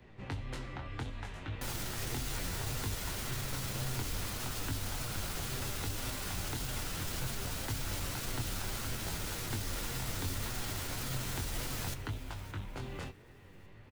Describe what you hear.
LEAD UP TO A FIGHT MUSIC LOOP
movie, background